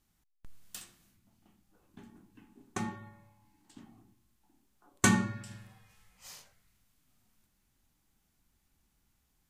Sound of trash bin
Bin, Kitchen, Trash